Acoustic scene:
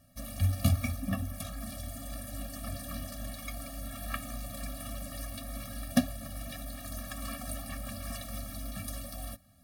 kitchen